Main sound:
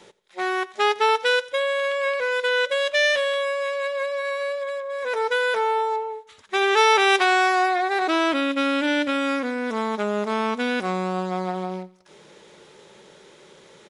saxophone